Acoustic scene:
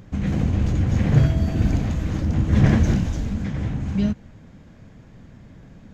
bus